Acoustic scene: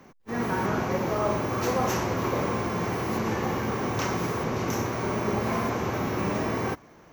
cafe